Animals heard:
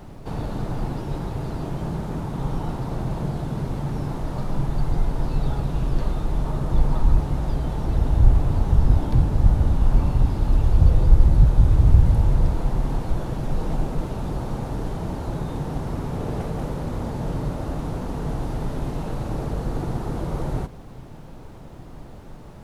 Red-winged Blackbird